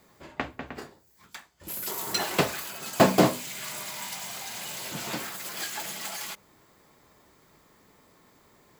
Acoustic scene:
kitchen